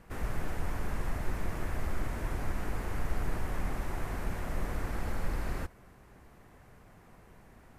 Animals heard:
Dark-eyed Junco